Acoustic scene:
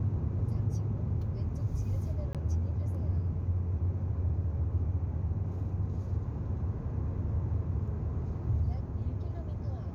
car